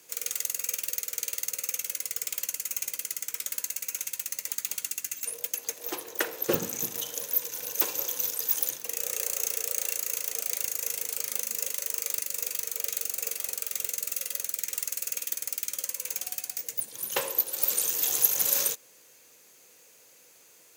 Bicycle rear wheel spinning freely, multiple speeds